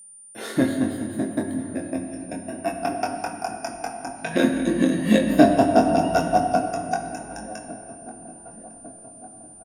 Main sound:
laughter